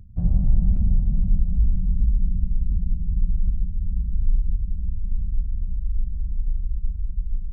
A slinky spring toy stretched out and plucked once from the end, recorded with a Zeppelin Design Labs Cortado impedance-matched piezo contact microphone. The resulting recording is a classic spring-based sci-fi "laser sound" with a massive, lengthy, rumbling decay tail.
In addition to its use as a sound effect, this waveform works well inside a convolution reverb as an offbeat spring reverb impulse response, provided one has the processor power and RAM to support a 2 minute 13 second convolution. The Cortado's bass response is exceptionally large for a contact mic, so high pass filtering may be desired if used as an impulse response.